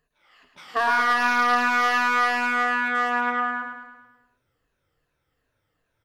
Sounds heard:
trumpet, brass instrument, musical instrument, music